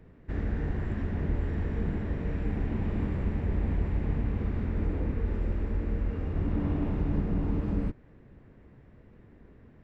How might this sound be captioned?
Dark Scape Temple